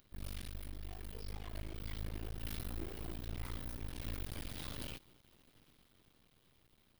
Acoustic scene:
bus